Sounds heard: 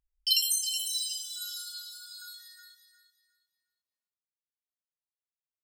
chime, bell